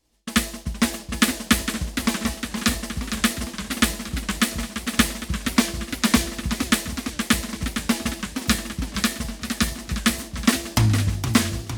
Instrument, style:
drum kit, neworleans